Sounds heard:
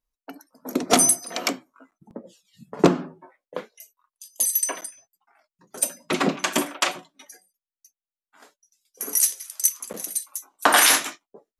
door open close, footsteps, keychain